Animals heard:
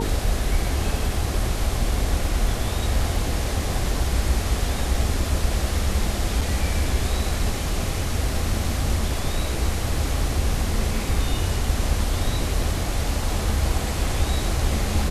Eastern Wood-Pewee, Wood Thrush